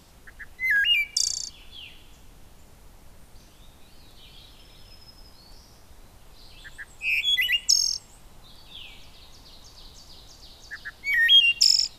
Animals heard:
Black-and-white Warbler, Black-throated Green Warbler, Ovenbird, Red-eyed Vireo, Veery, Wood Thrush